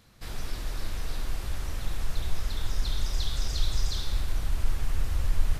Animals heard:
Ovenbird